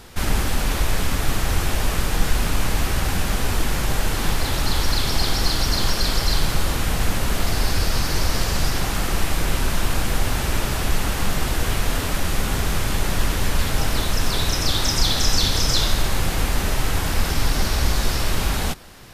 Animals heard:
Ovenbird, Swamp Sparrow